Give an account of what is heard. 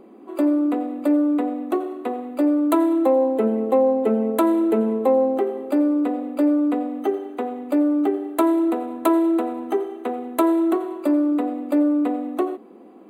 Guitar Passage (90 BPM E Minor) with reverb and delay tail
This guitar part was created using a free sound generator and third party effects and processors. This passage would ideally suit breakdowns or build ups in EDM style music.